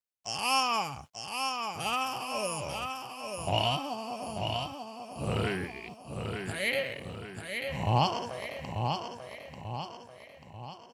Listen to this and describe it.
A man who wants to teach you the old skill of using a sword... If only he could find one...